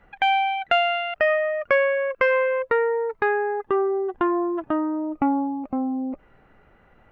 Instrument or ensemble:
electric guitar